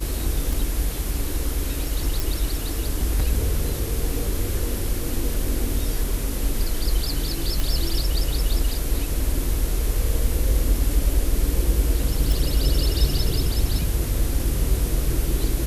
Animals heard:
Hawaii Amakihi